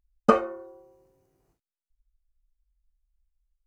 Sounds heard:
drum, percussion, musical instrument, music